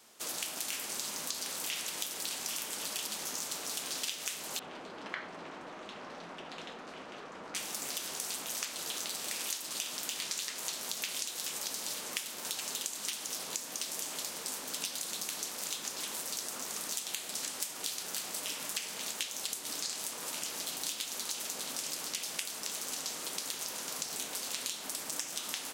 20151101 soft.rain.thunder.05
Raindrops falling on pavement + thunder. Primo EM172 capsules inside widscreens, FEL Microphone Amplifier BMA2, PCM-M10 recorder. Recorded at Sanlucar de Barrameda (Andalucia, S Spain)
field-recording, nature, rain, south-spain, storm, thunder, thunderstorm